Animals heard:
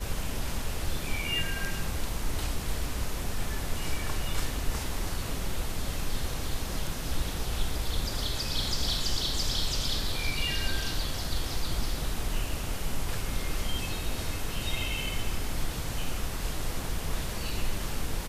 Hermit Thrush, Ovenbird, Wood Thrush